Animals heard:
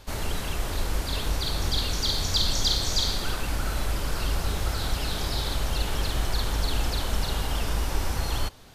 Black-throated Blue Warbler, Black-throated Green Warbler, Ovenbird, Red-eyed Vireo